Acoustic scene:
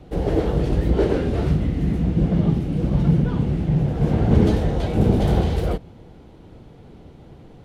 subway